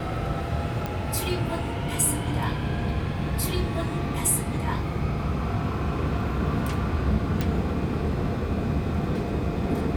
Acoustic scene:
subway